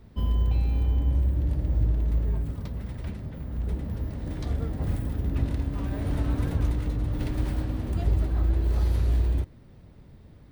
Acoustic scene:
bus